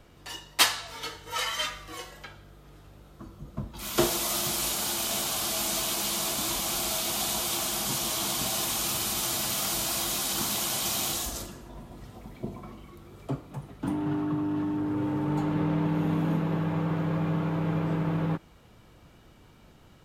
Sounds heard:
cutlery dishes, microwave, running water